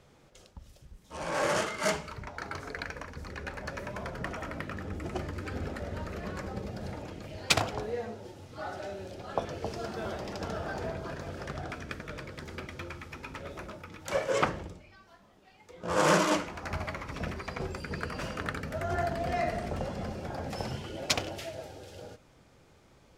Hospital Sliding Door Open & Close with general ambiance v2
Recording of Hospital Sliding Door with general ambiance.
Recorded with Rode NTG 2 mic, recorder used Zoom h6
close, closing, creak, door, doors, hospital, open, opening, sliding-door, squeak, squeaky, wooden